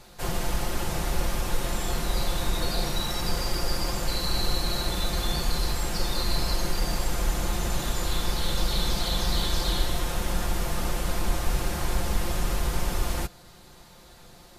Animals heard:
Brown Creeper, Ovenbird, Winter Wren